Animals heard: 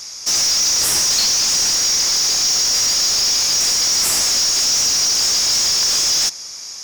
Hauxwell's Thrush